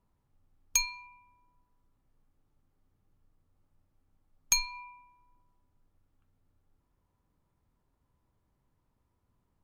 Just a glass ding. Sounds like litte bell.
Microphone AT-2020